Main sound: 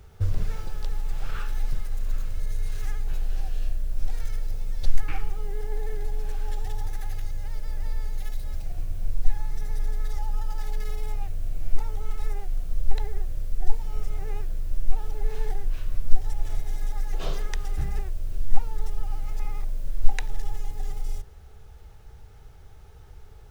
mosquito